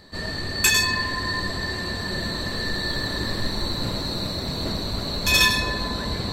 FXSaSc Berlin Tram Train Ring Bell Alexanderplatz
Berlin Tram Train Ring Bell Alexanderplatz
Recorded with Zoom H6 XY (only Right Channel)
Alexanderplatz, Bell, Berlin, Ring, Train, Tram